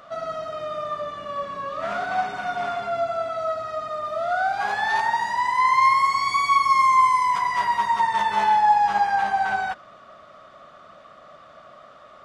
FIRE ENGINE long approach and drive away
A fire engine approaching, then slowly passing, then disappearing into the distance. This was in Gallery Place in Washington, DC, during rush hour, so traffic was slow; thus, a longer than usual siren.
traffic, ambiance, noise, atmosphere, field-recording, city, ambient, engine, siren, ambience, soundscape, background, street, general-noise, Fire